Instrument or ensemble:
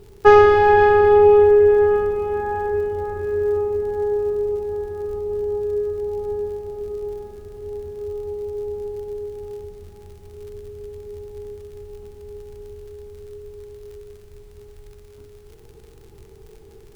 grand piano